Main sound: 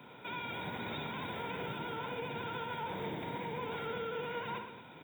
mosquito